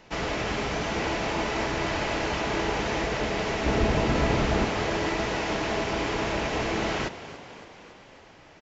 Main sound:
fan